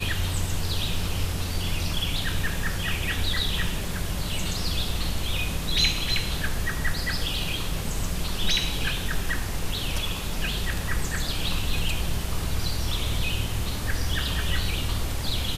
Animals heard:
American Robin, Red-eyed Vireo